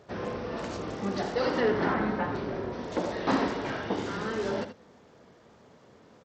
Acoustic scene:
crowded indoor